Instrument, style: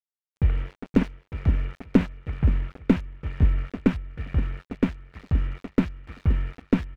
drum kit, rock